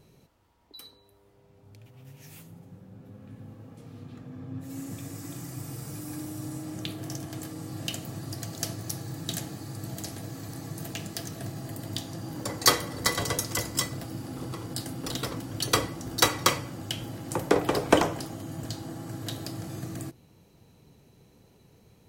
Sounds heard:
cutlery dishes, door open close, microwave, running water